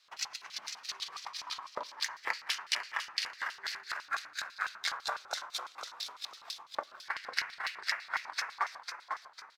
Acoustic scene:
restroom